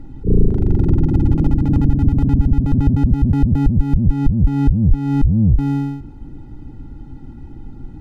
Dropping and buzzing
8-bit, 8bit, arcade, chip, chippy, decimated, game, lo-fi, noise, retro, video-game